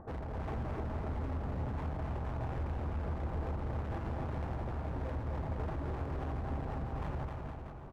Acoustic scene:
bus